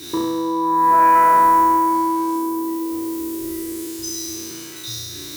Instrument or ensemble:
strumstick